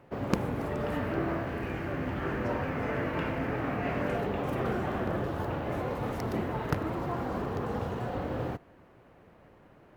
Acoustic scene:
crowded indoor